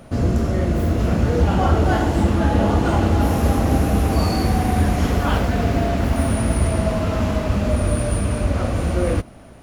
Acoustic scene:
subway station